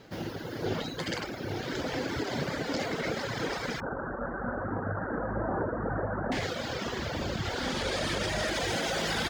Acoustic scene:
residential area